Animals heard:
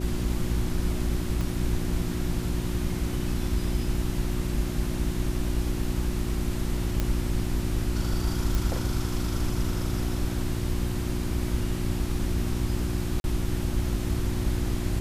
Black-throated Green Warbler, Hermit Thrush, Red Squirrel